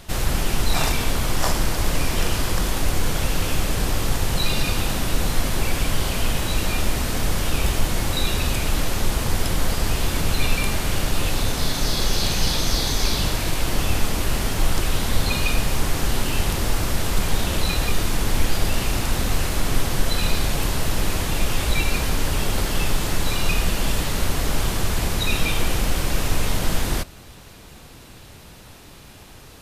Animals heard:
Blue Jay, Ovenbird, Red-eyed Vireo